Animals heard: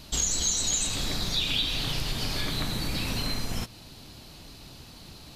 Black-and-white Warbler, Ovenbird, Red-eyed Vireo, Winter Wren